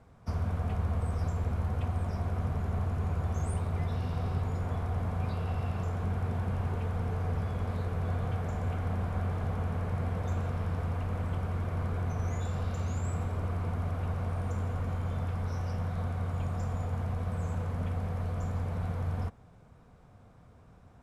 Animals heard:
European Starling, Northern Cardinal, Red-winged Blackbird